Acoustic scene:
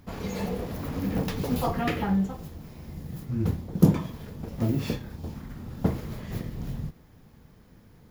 elevator